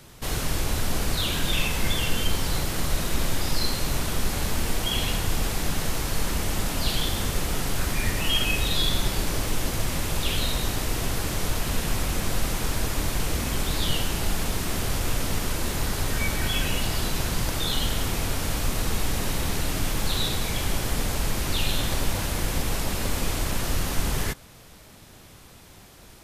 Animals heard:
Blue-headed Vireo, Hermit Thrush